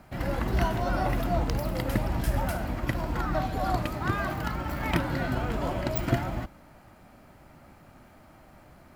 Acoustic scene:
park